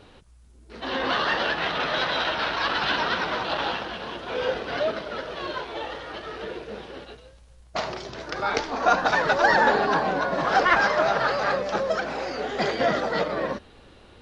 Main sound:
laughter